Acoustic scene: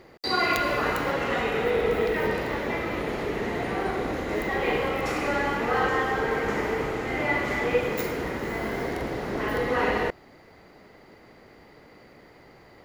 subway station